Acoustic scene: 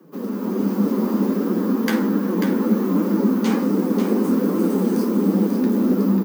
residential area